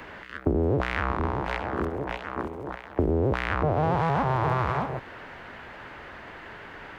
An All Around Tech Sound.
synth, dance